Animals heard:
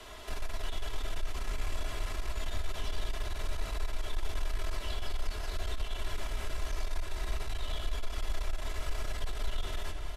Golden-crowned Kinglet, Mountain Chickadee, Western Tanager, Yellow-rumped Warbler